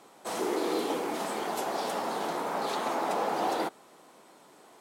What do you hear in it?
Garden Ambience
For this recording a Placed a Microphone under some trees at the bottom of my garden That are populated with many birds. I live close to a main road and a variety of vehicles can be heard including an ambulance. my cat also makes a brief appearance and can be heard meowing and scratching some wood that was nearby. I Recorded this With a Rode NT-5 placed in a Rode MiniBoom With a regular microphone clip so there is some handling noise During the recording. The microphone was connected to a Zoom H6 Portable recorder.
A high pass Filter, Compression and Clip-gain was used during processing.
Ambient, Ambulance, Birds, Birdsong, Cars, Field-recording, Garden, Nature, owl, Peaceful, Rode-NT-5, Traffic, Truck, Village, ZoomH6